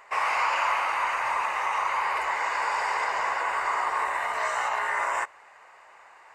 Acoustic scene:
street